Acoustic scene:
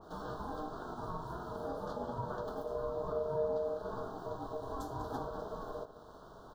crowded indoor